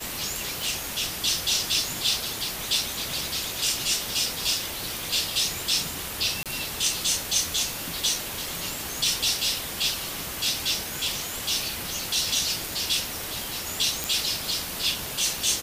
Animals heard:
Mocking Cliff-Chat